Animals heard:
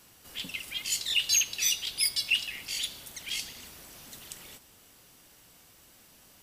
Fork-tailed Drongo, Rufous Chatterer